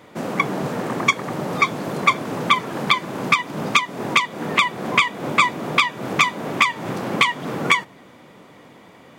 Single Coot calling, wind noise in background. MKH60 + MKH30 into SD Mixpre-3, decoded to mid-side stero with free Voxengo plugin. Recorded near Centro de Visitantes Jose Antonio Valverde (Doñana National Park, Spain)